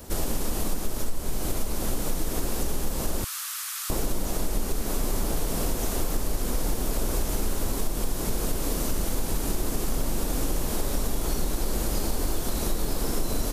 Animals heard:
Winter Wren